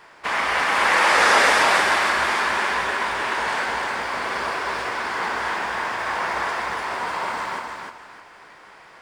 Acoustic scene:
street